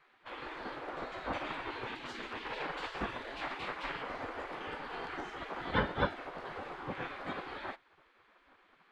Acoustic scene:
crowded indoor